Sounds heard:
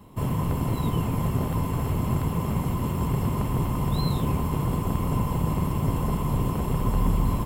fire